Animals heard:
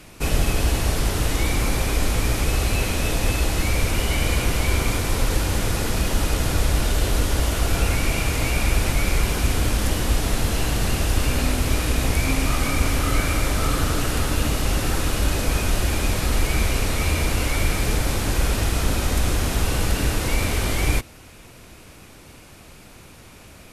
Tufted Titmouse